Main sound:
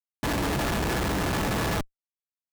fan